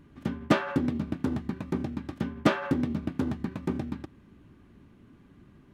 Indian Fill
A cool Indian Percussion fill at 123 BPM.
123, auxillary, beat, bpm, drum, fill, india, indian, kit, percussion, snickerdoodle